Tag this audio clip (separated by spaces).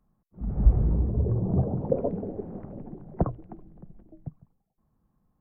under-water bubbles ocean